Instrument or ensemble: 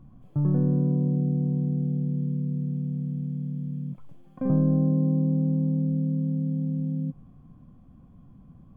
electric guitar